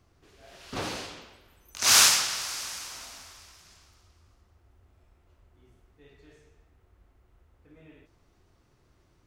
glass drop malthouse too
windscreen glass dropped from seven meters hitting the ground
effect, glass, sound, tinkle